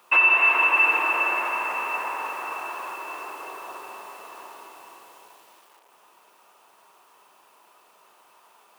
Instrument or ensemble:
grand piano